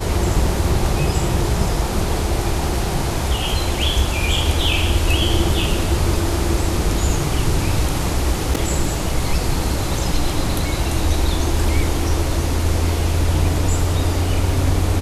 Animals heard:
Red-winged Blackbird, Scarlet Tanager